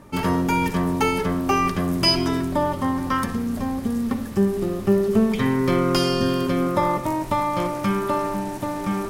Guitar across the storm, rain and washing machine
An acustic guitar improvising with a storm and the washing machine accompanying. Recorded with a Zoom H1.
acoustic, guitar, storm